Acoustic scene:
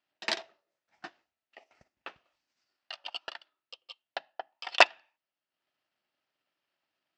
kitchen